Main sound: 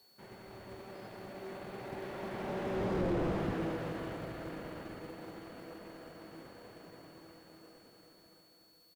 fan